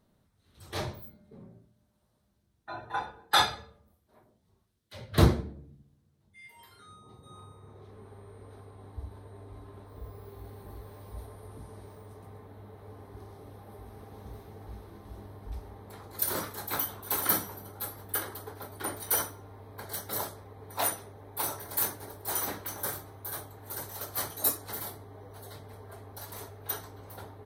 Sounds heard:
cutlery dishes, microwave, phone ringing